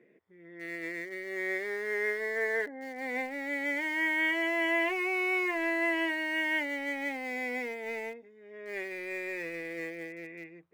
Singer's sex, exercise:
male, scales